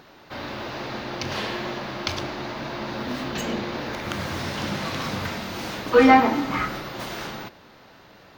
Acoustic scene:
elevator